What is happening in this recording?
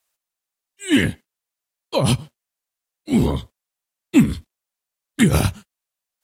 Man Hurt Noises
A man, attacked by a large spider. Or two.
man, male